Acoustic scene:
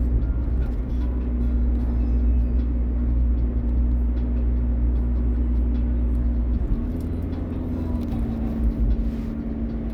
car